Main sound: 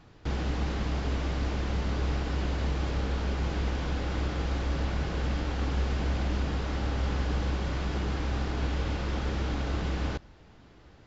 fan